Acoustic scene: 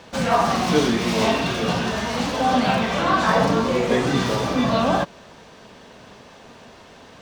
cafe